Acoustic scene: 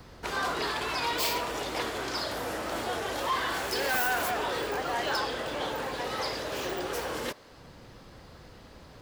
residential area